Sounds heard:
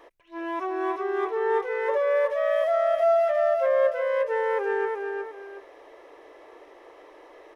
wind instrument and woodwind instrument, musical instrument, music